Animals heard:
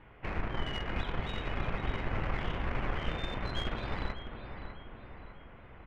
American Robin, Hermit Thrush